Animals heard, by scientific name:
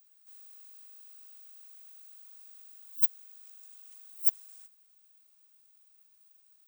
Poecilimon nobilis